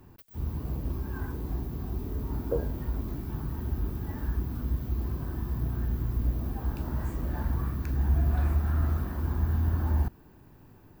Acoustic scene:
residential area